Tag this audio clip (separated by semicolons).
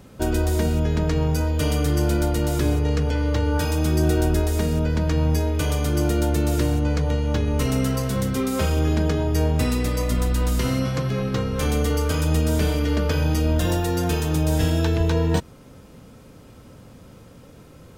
melody; games; gameloop; ingame; organ; bells; happy; tune; synth; loop; game; sound; piano; music